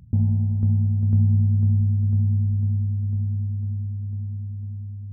carla-de-sanctis-Drum delay
Risset Drum. Delay and echo effect each second.
delay, drum, sound